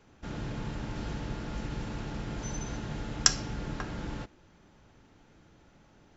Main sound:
valve